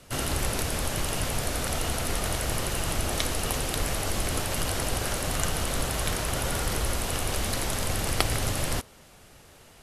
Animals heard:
Canada Goose